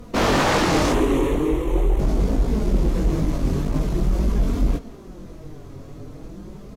Venice Beach, California. The Pacific Ocean shortly before sundown. This sound can seamlessly loop. See my other EndlessOcean file for waves recorded slightly closer and more direct